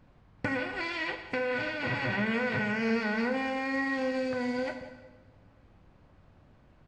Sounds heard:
fart